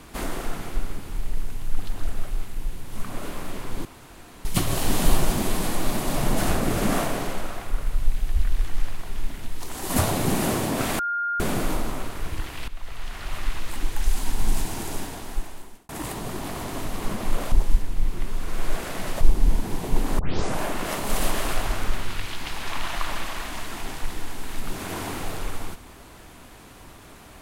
Tropical beach waves on pebbled shore
Waves washing up onto the pebbled shore in St. Croix.
coast, shore, seaside, wave, coastal, waves, sea, water, surf, beach